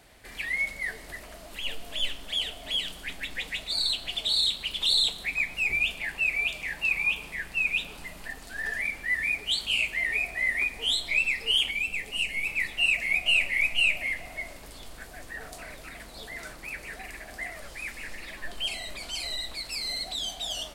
Hawaii birds and soft rain field recording
Some recordings of a particularly annoying bird in the early morning. I'm still working to identify the bird specifically and will update when I do.
birdsong, rainforest, soft-rain, hawaii, bird, field-recording, birds, nature, forest